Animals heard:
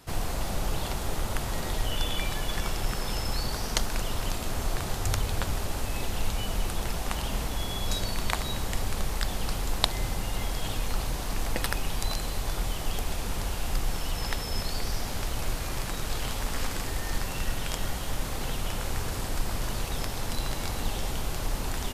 Black-throated Green Warbler, Hermit Thrush